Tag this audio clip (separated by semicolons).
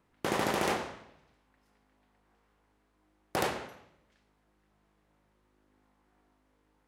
machine; gun